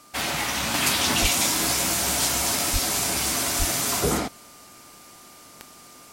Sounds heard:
running water, toilet flushing